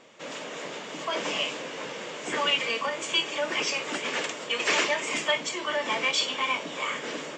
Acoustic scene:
subway